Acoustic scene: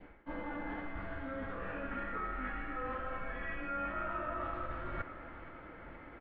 cafe